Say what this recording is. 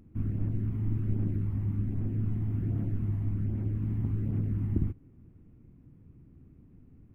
hidrofon test cacat
this is a home-made quick hydrophone test which kinda failed. next up: piezo!
test, mineral, oil, hydrophone